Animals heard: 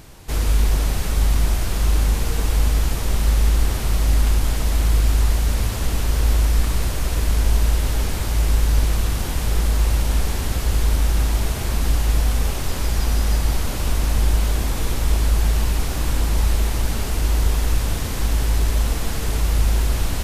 Yellow-rumped Warbler